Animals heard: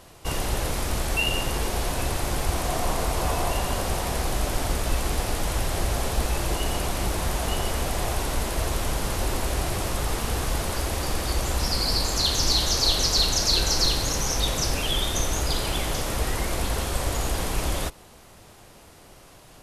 Ovenbird